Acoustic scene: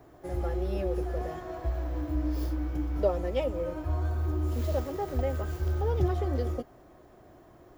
car